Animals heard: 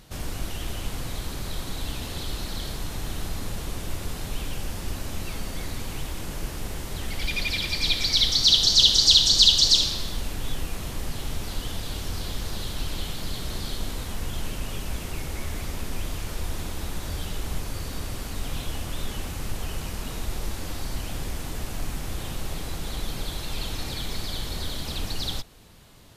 Ovenbird, Veery